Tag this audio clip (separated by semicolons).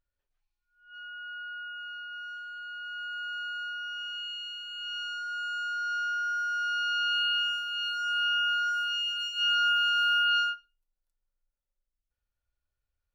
clarinet; F6; good-sounds; neumann-U87